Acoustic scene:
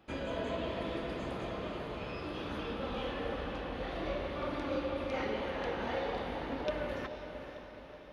subway station